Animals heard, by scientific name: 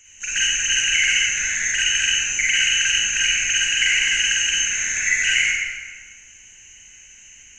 Leptodactylus podicipinus, Pithecopus azureus